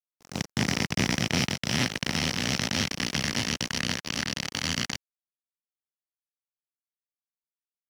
Creepy Shoe Sound
creepy, shoe